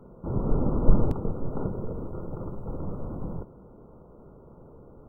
War Noises (Distance Explosions)
Sounds of war in the distance, 1 minute long.
Scraping fabric recorded, layered, and slowed.